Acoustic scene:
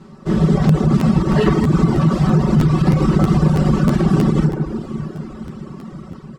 subway